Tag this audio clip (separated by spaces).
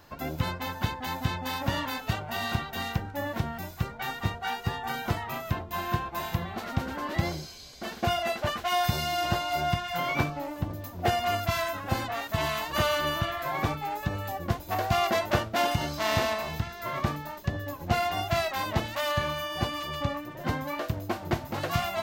Astana brass Kazakhstan musicians people Russian street street-music street-musician